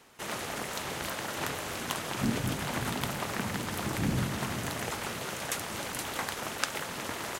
First thunderstorm arrived with hail in 20th of May 2015, in the evening Pécel, Hungary. Recorded by SONY ICD-UX512.